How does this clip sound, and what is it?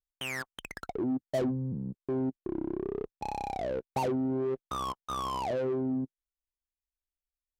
tb-03 40bpm C-note
Sampled from my Roland tb-03. C-notes at 40bpm, with the built-in distortion turned up and a lot of knobs tweaked.
303, tb-03, bassline, acid, synth, bass, loop